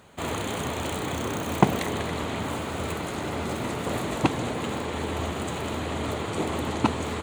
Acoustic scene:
street